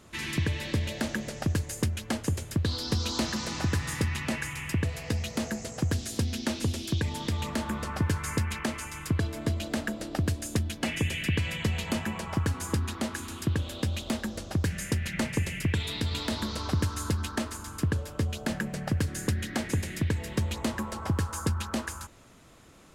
Meet The Fish (loop)
A short rhytmic loop made for a little unreleased demo game :)
fish, free, game, loop, meet, music, rhytmic, soundtrack